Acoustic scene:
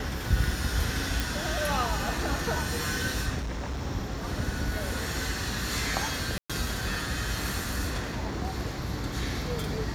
residential area